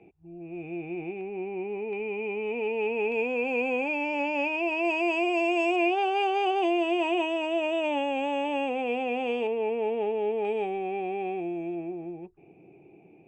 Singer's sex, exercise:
male, scales